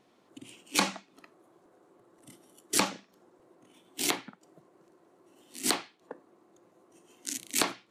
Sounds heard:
domestic sounds and home sounds